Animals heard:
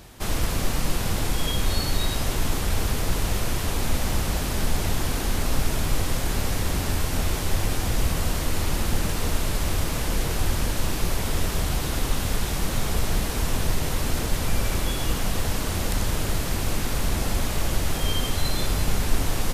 Hermit Thrush